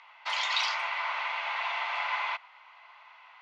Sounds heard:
microwave